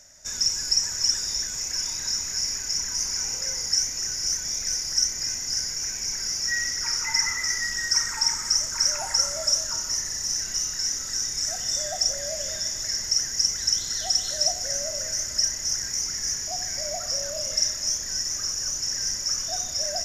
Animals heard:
Black-faced Antthrush, Black-fronted Nunbird, Chestnut-winged Foliage-gleaner, Dusky-capped Greenlet, Lemon-throated Barbet, Plumbeous Pigeon, Thrush-like Wren, Undulated Tinamou, Yellow-margined Flycatcher, unidentified bird